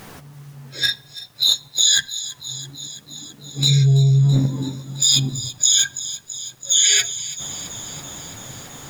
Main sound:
sniff